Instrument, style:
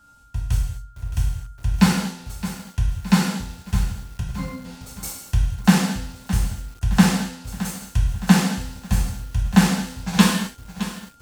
drum kit, rock